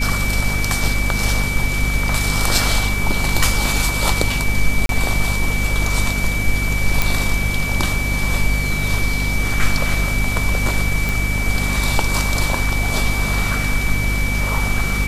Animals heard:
Black-throated Blue Warbler